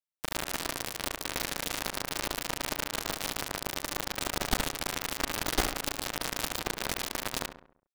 Car Engine, Exterior, A
Raw exterior audio of the engine ambience from a Renault Grand Scenic.
An example of how you might credit is by putting this in the description/credits:
The sound was recorded using a "H1 Zoom V2 recorder" on 18th April 2016.
Car, Exterior, Vehicle, Ambience, Engine